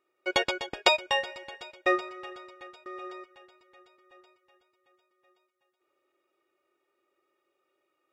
I made these sounds in the freeware midi composing studio nanostudio you should try nanostudio and i used ocenaudio for additional editing also freeware
sound, event, sfx, intros, startup, bootup, desktop, intro, effect, application, clicks, bleep, game, blip, click